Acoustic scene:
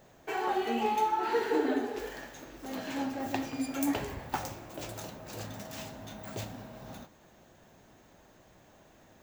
elevator